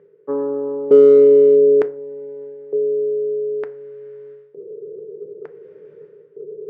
C S P-Bass pick C#3
One in a collection of notes from my old Fender P-Bass. These are played with a pick, the strings are old, the bass is all funny and there is some buzzing and whatever else including the fact that I tried to re-wire it and while it works somehow the volume and tone knobs don't. Anyway this is a crappy Fender P-Bass of unknown origins through an equally crappy MP105 pre-amp directly into an Apogee Duet. Recorded and edited with Reason. The filename will tell you what note each one is.
pick, multi-sample, bass, fender, old, notes, precision